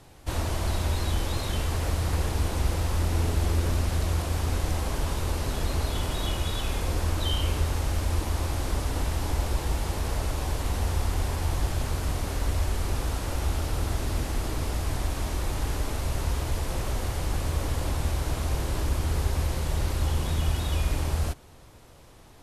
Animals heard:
Veery, Yellow-throated Vireo